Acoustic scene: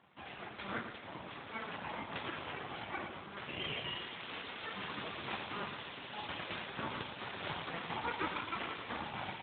restaurant